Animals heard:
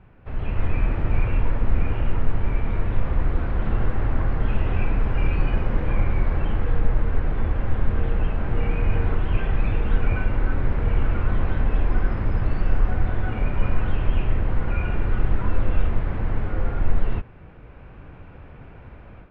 American Robin, Black-throated Green Warbler, Canada Geese, Red-eyed Vireo